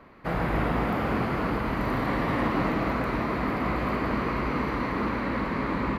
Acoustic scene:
street